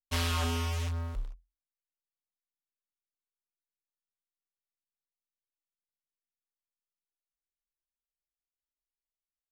The Beast - D5
A hardcore kick as part of my pack The Beast
bassdrum, core, distorted, frenchcore, gabber, hard, hardcore, hardstyle, kick